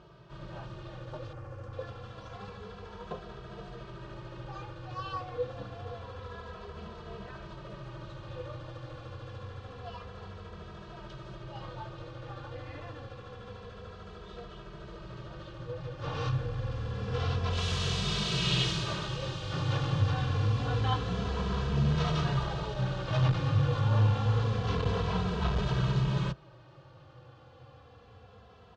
RDJ-Bus01
Interior of the bus nr.33 in Niteroi, Brazil. Few stops, crowd of people, traffic, creaking. Recorded with DIY binaural glasses and Nagra Ares-P.